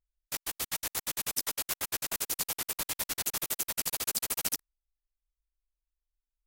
Metallic sound first granulated, then combfiltered, then waveshaped. Very resonant.
comb, grain, metal, resonance, waveshape